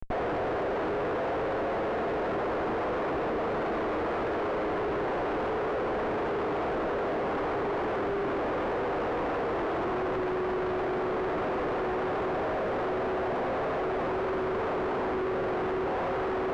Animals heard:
unidentified bird